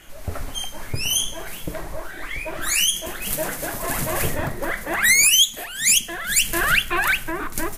Goui-gouis 2
My Guinea pigs...
pigs, guinea